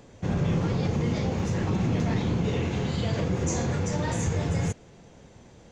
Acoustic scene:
subway